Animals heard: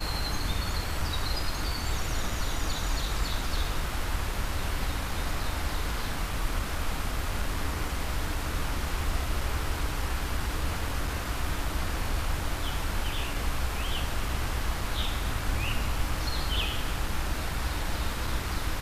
Blue-headed Vireo, Ovenbird, Scarlet Tanager, Winter Wren